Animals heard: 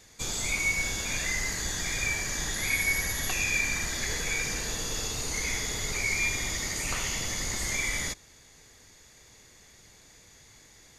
Amazonian Motmot, Cinnamon-throated Woodcreeper, White-necked Thrush